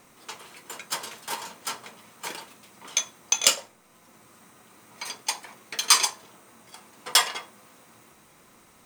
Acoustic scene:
kitchen